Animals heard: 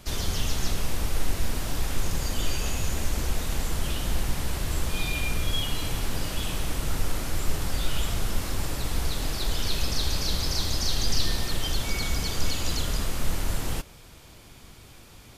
Black-capped Chickadee, Chipping Sparrow, Hermit Thrush, Ovenbird